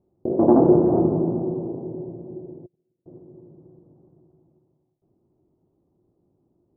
Recordings of different percussive sounds from abandoned small wave power plant. Tascam DR-100.
ambient, drum, field-recording, fx, hit, industrial, metal, percussion